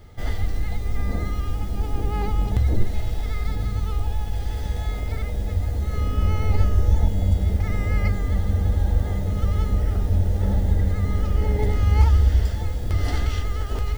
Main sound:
mosquito